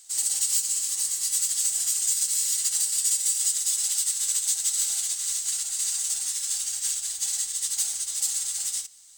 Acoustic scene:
kitchen